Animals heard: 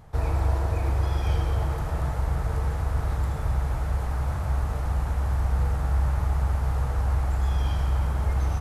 Blue Jay, Downy Woodpecker